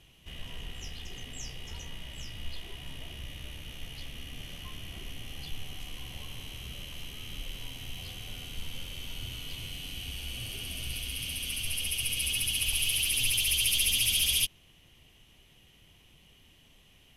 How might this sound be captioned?
FR.CTC.08.CoyuyoS.006
intense cicada (Quesada Gigas) ambience.
noise, cicadas, nature, sound